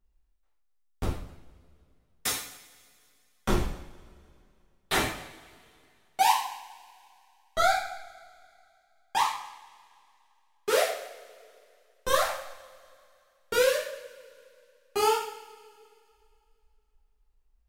8-Bit Sound Effects -Lo-Fi Bleeps, Bloops, Zings, Zaps and more
A 3 minute collection of all original lo-fi sound effects for video games.
Created using CFXR